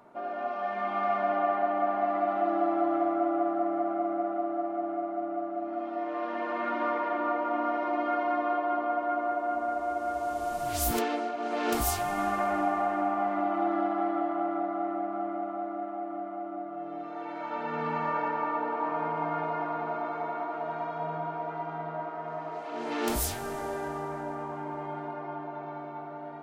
INTRO SDH video background music
I put work by HermanSchmidt and Victorcenusa to chat with each other in this ambient piece having the odd chord accent.
ambient, effect, music, sci-fi, soundscape